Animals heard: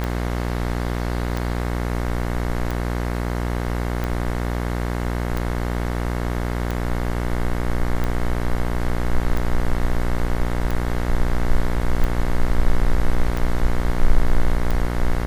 Ovenbird